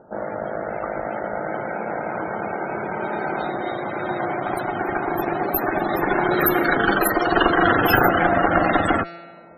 Auto Rickshaw - Approach, Stop
Bajaj Auto Rickshaw, Recorded on Tascam DR-100mk2, recorded by FVC students as a part of NID Sound Design workshop.
Tuk, India, Auto, Ric, Rick, Autorickshaw, Richshaw